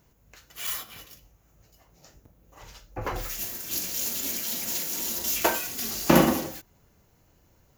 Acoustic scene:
kitchen